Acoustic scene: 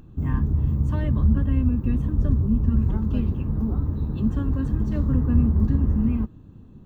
car